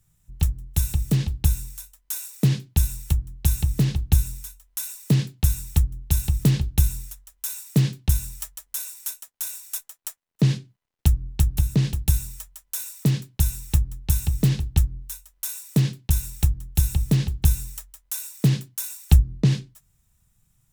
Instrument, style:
drum kit, hiphop